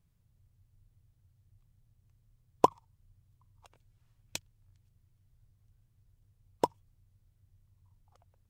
PillContainerOpening/Closing
I am opening and closing a pill container. I recorded in the Learning Audio Booth. This pill container makes a good popping noise when it is being opened.
pop, closing, popping, pill, bottle, plastic, container, opening